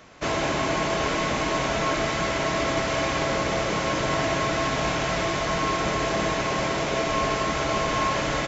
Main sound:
fan